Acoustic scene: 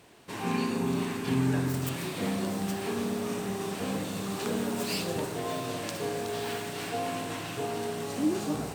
cafe